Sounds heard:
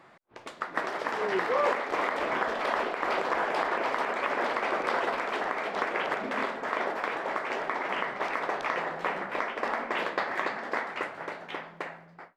applause, human group actions